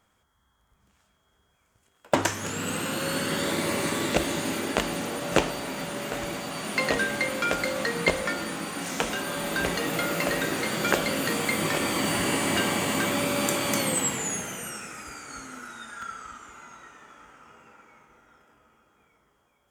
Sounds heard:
footsteps, phone ringing, vacuum cleaner